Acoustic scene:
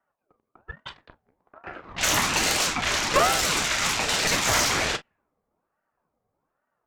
restroom